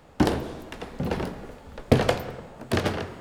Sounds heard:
squeak, walk and footsteps, wood